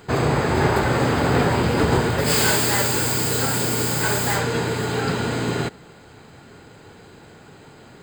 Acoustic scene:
subway